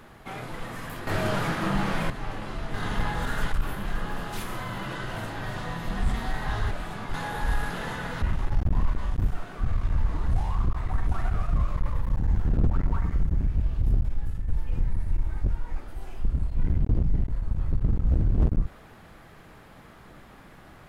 Arcade Ambience 2
ambience, coins, computer, Machine, soundscape